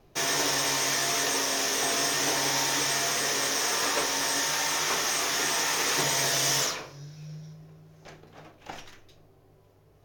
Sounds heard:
vacuum cleaner, window open close